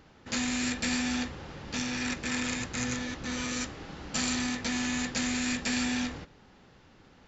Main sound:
slide rail